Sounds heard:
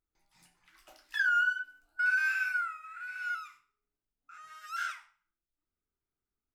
screech, crying and sobbing, human voice